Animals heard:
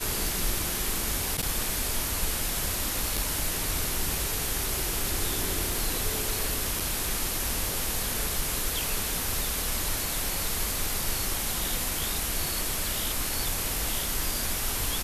Eurasian Skylark